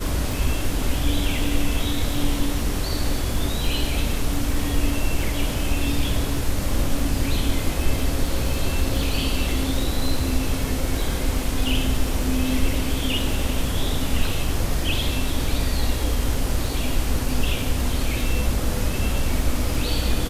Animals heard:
Eastern Wood pewee, Red-breasted Nuthatch, Red-eyed Vireo